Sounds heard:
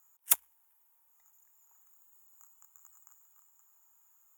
fire